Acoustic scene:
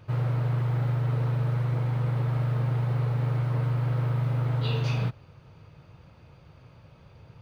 elevator